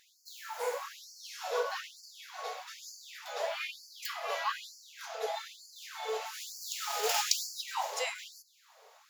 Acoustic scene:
cafe